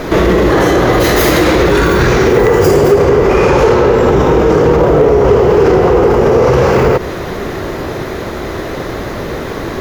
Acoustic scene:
restaurant